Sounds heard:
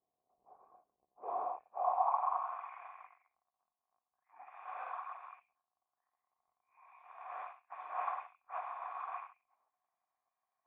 cat, domestic animals and pets, animal